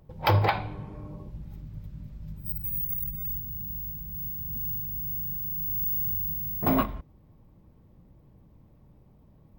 Television Switch High Ringing
Switching a TV set on. High ringing sound and other noises.
Recorded with Edirol R-1.
frequency, high, set, switched, noise, button, tv, static, television, switching, switch, ringing